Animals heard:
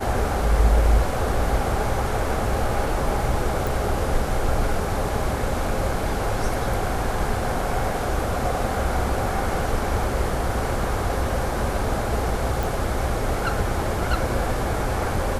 Wood Duck